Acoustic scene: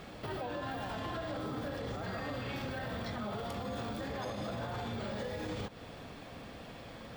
cafe